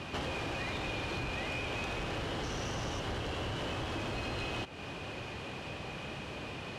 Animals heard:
Tufted Titmouse